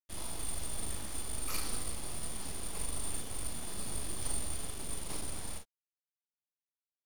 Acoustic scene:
elevator